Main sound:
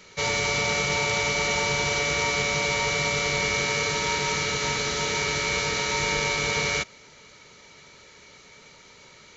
pump